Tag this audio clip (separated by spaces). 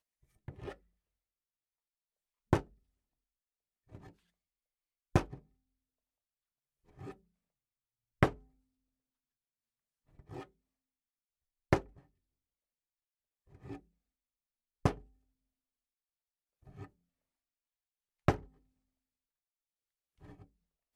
bottle drinking Foley glass handling-noise movement onesoundperday2018 preparation